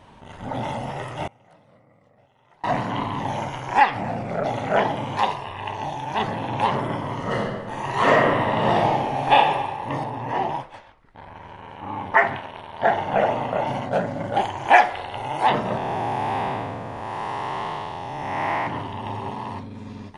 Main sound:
dog bark